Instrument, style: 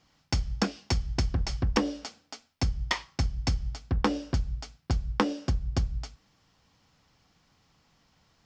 drum kit, rock